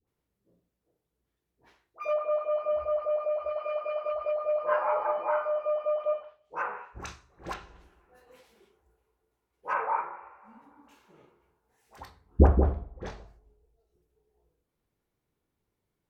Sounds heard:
bell ringing, door open close